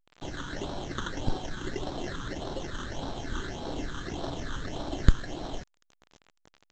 Bako National Park, Borneo Island, Rain Forest Ambience near a water stream daytime 01.10.2013 Roland R-26 XY Mics
Recording made with Roland R-26 XY Mics at Bako National Park, Borneo Island, Rainforest ambience near a water stream during daytime of 01.10.2013
Very loud cicadas included
ambience, Borneo, cicadas, exotic, field-recording, insects, jungle, loud, Malaysia, rainforest, stream, tropical, water